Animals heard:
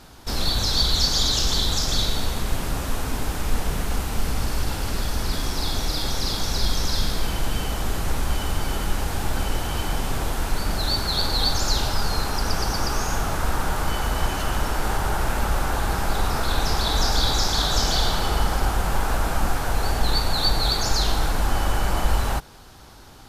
Black-throated Blue Warbler, Blue Jay, Chipping Sparrow, Hooded Warbler, Ovenbird